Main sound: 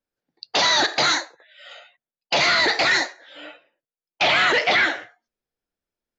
cough